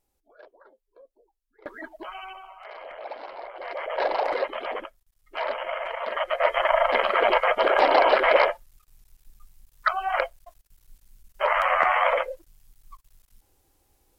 holding multiple buttons on a stereo's tape player.
cassette, distorted, lo-fi, noise, scratch, tape